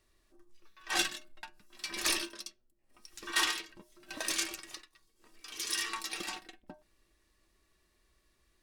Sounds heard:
rattle